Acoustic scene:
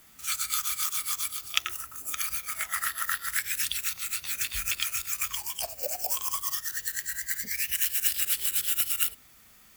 restroom